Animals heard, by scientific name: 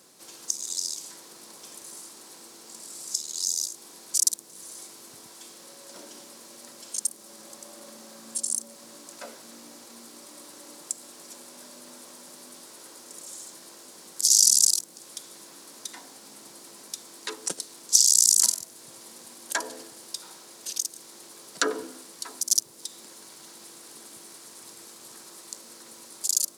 Chorthippus brunneus